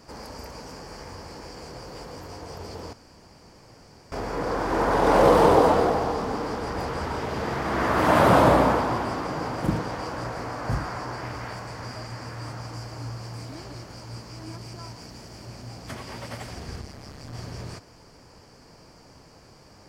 4ch surround recording of a rest area on the Jadranska Magistrala, a coastal road in Croatia near the town of Ploce. It is early afternoon, voices of people on the rest area can be heard, predominantly those of a group of young Slovenian tourists. Cars passing on the road nearby can be heard in the midrange.
Recorded with a Zoom H2. These are the FRONT channels of a 4ch surround recording, mic's set to 90° dispersion.